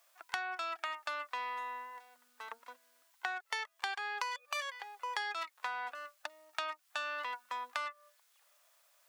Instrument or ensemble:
acoustic guitar